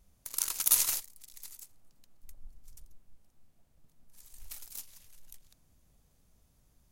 Seaweed dry-crumble 090714
Recording of crumbling dry seaweed. Tascam DR-100.